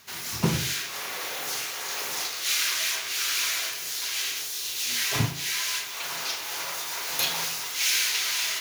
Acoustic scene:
restroom